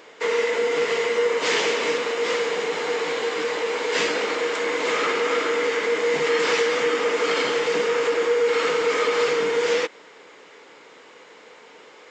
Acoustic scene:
subway